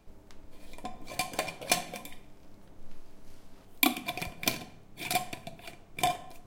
The process of unscrewing the cover of a glass pot and then screwing it back again. Recorded with a Sony PCM-D50.